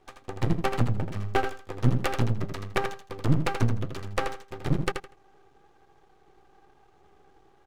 dholak indian sound
85bpm, loop, dholak